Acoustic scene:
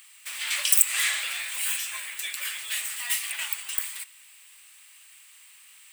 restaurant